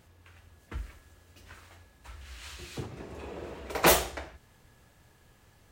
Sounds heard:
footsteps, wardrobe drawer open close